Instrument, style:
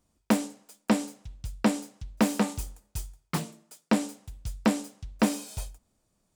drum kit, funk